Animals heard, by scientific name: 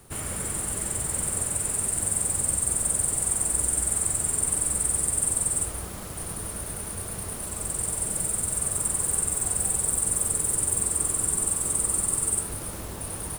Tettigonia cantans